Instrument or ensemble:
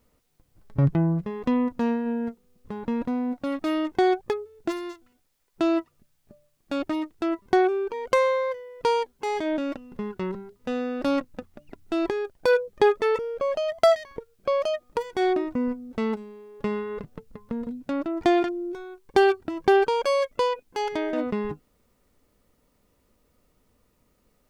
acoustic guitar